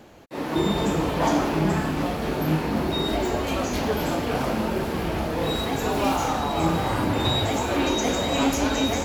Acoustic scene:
subway station